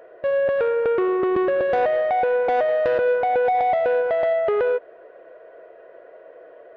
a happy little 8 bar loop
120bpm, gaming, happy, loop, synth, synthesiser